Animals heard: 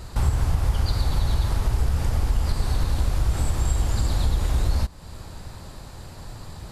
American Goldfinch, unidentified bird